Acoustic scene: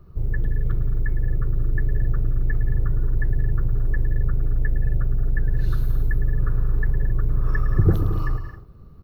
car